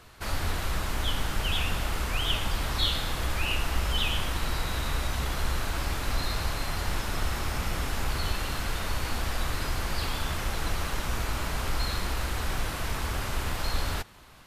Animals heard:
Blue-headed Vireo, Scarlet Tanager, Winter Wren